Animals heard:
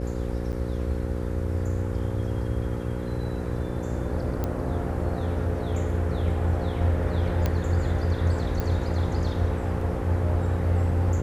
Black-capped Chickadee, Northern Cardinal, Ovenbird, Song Sparrow